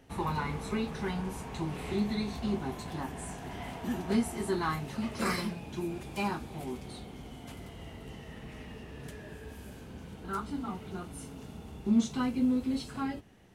A ride by Nuernberg U-bahn. Ambience, people, voice announcing names of stations and a bell announcing closing of the doors. Recorded by Zoom H4n and normalized.
Travel, Public, Ride, Subway, Ambience, Metro, Transport, Nuernberg